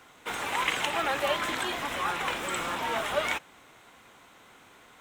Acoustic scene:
park